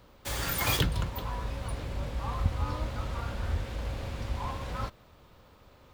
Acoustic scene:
street